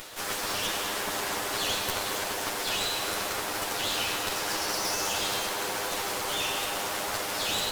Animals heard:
Black-throated Blue Warbler, Red-eyed Vireo